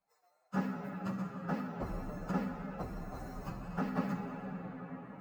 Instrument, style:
drum kit, neworleans